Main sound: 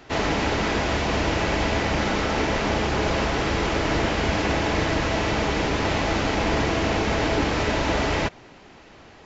fan